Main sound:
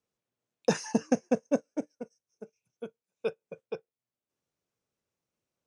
laughter